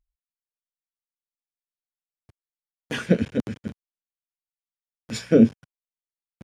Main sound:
laughter